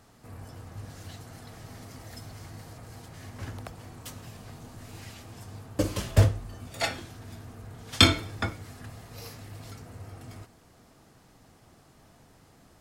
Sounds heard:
cutlery dishes, running water